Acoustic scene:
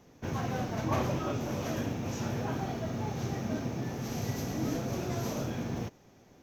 crowded indoor